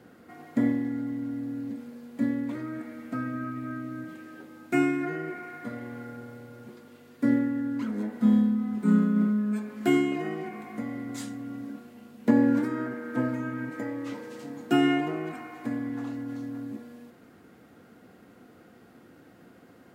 String glide
Uneek guitar experiments created by Andrew Thackray